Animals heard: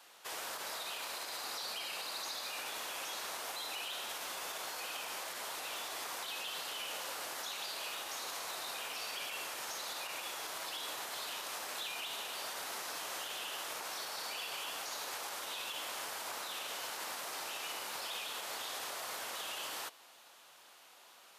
Pine Warbler, Red-eyed Vireo